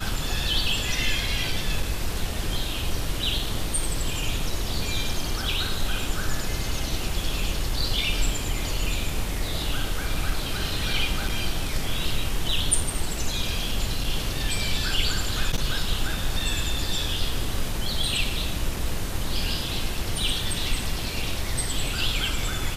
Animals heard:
American Crow, Blue Jay, Chipping Sparrow, Ovenbird, Red-eyed Vireo, Rose-breasted Grosbeak, Unknown